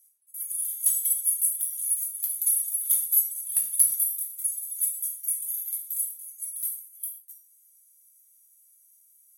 chain shaking recorded
cute, fast, object-recording, motion